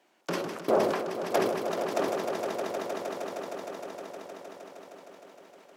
Empty metal oil barrel is kicked and it falls down
barrel, clang, metal, metallic, oil-barrel